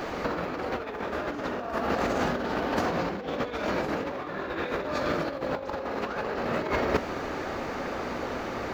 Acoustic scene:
crowded indoor